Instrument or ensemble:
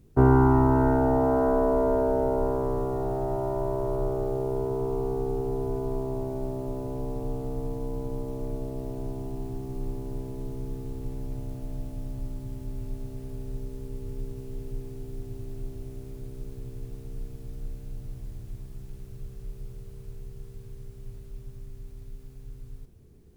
grand piano